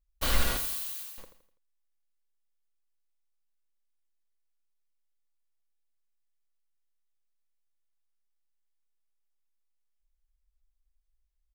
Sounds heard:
bathtub (filling or washing), domestic sounds and home sounds